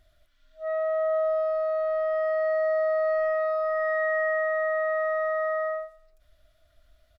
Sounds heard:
wind instrument and woodwind instrument, musical instrument, music